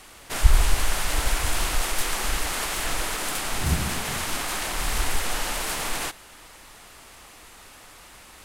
Rain in Kanchanaburi, Thailand
Rain and Storm in the streets of Kanchanaburi.
Recorded the 26/11/2013, at 3:30 pm.
nature, rain, rainstorm, storm, thunder, weather